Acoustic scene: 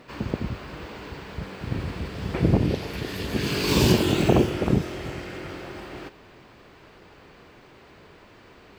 street